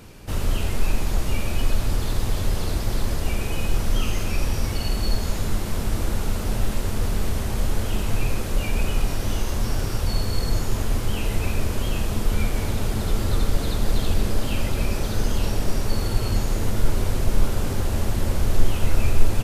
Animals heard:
American Robin, Black-throated Green Warbler, Ovenbird